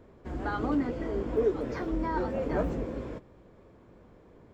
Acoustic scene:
subway